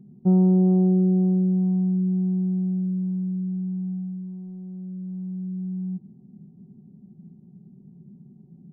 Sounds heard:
bass guitar, guitar, plucked string instrument, musical instrument, music